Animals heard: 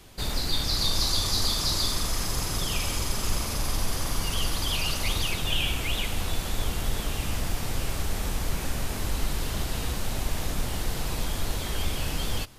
Ovenbird, Red Squirrel, Scarlet Tanager, Veery